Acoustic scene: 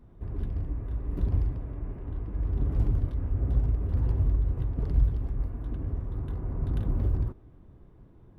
car